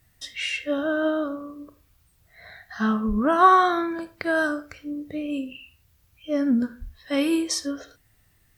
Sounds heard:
female singing, singing, human voice